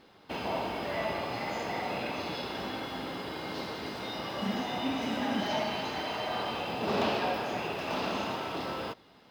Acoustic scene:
subway station